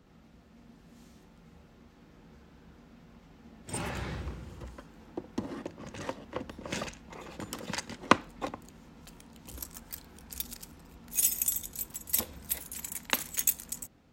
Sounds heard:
keychain, wardrobe drawer open close